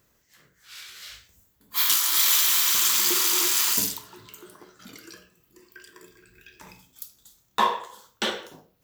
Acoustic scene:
restroom